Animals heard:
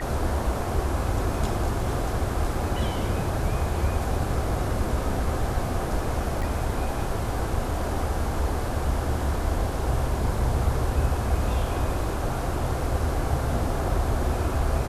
Yellow-bellied Sapsucker